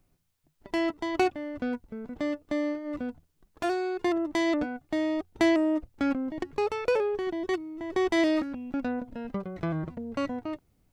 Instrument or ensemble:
acoustic guitar